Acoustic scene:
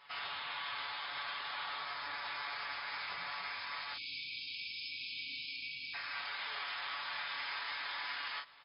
street